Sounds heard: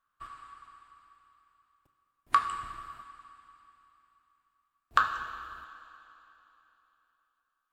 raindrop, drip, rain, water, liquid